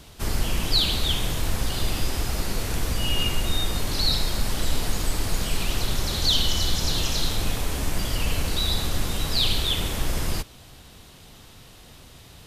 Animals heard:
Blackburnian Warbler, Blue-headed Vireo, Hermit Thrush, Ovenbird, Red-eyed Vireo